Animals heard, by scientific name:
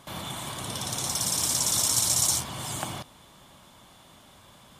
Chorthippus biguttulus